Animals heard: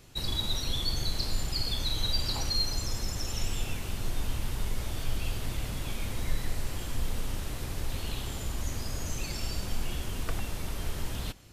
Brown Creeper, Eastern Wood pewee, Red-eyed Vireo, Winter Wren